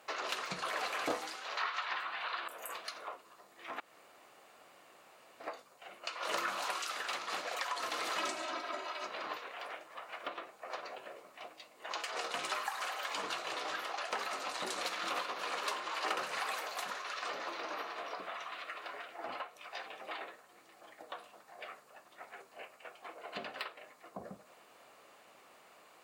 Ice Cubes And Water In Metal Sink
I needed a sound effect for an audio project, specifically the sound of someone moving around in a bathtub full of water and ice.
Being too lazy to go out and get a carpload of ice cubes, I raided the ice-maker in the refrigerator and built up a stockpile, then dumped them all into the metal kitchen sink, added some water and a few empty ice cube trays for flavor, and stirred them about using a glass mixing bowl and a wooden spoon.
stirring, moving, water, sink, ice, metal